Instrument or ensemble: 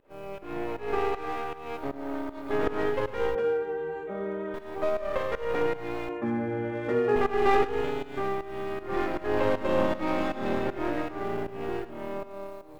accompanied violin